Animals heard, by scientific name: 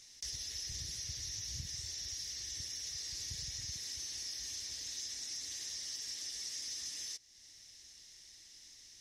Thopha saccata